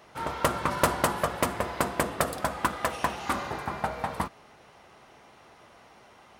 SonicSnap JPPT6 Wall
Sounds recorded at Colégio João Paulo II school, Braga, Portugal.